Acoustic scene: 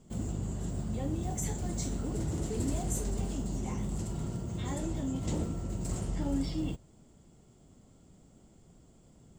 bus